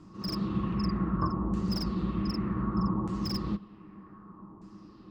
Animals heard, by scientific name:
Acheta domesticus